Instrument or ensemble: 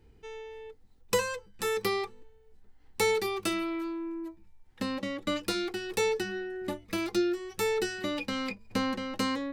acoustic guitar